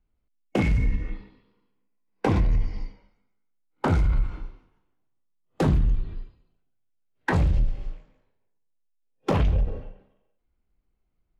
Magic Impact
impact, magi